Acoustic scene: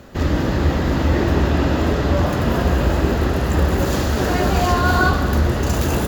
residential area